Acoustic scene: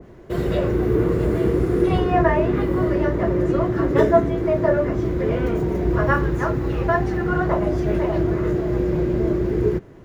subway